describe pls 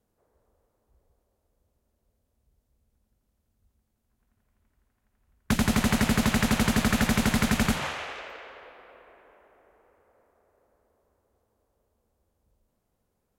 Konekivääri, sarjatuli, ampuminen / A machine gun with an accelerator, Russian Maxim, shooting, sustained fire, variable distances
Venäläinen kk Maxim. Sarjatulta kiihdyttäjän kanssa, kaikua. Viimeiset sarjat kauempana.
Paikka/Place: Suomi / Finland / Hämeenlinna, Hätilä
Aika/Date: 01.11.1984
Ammunta, Ampuminen, Ase, Aseet, Field-Recording, Finland, Finnish-Broadcasting-Company, Firing, Gun, Gunshot, Konetuliase, Laukaukset, Laukaus, Shooting, Shot, Soundfx, Suomi, Sustained-fire, Tehosteet, Weapon, Yle, Yleisradio